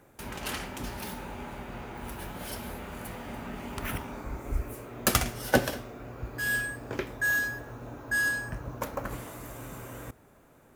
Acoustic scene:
kitchen